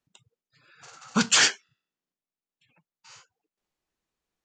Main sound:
sneeze